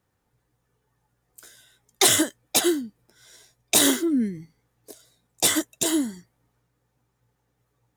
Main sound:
cough